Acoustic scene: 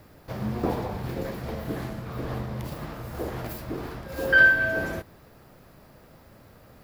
elevator